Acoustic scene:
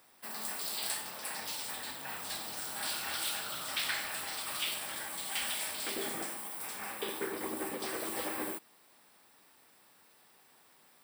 restroom